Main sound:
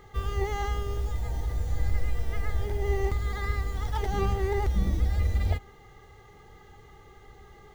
mosquito